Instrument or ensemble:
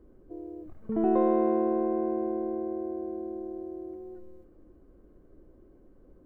electric guitar